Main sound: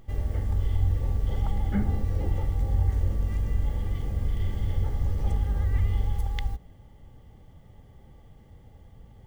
mosquito